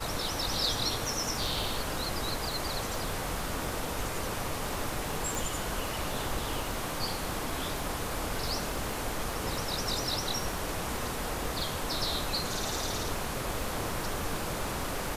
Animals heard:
Dusky Flycatcher, Fox Sparrow, MacGillivray's Warbler, Mountain Chickadee, Western Tanager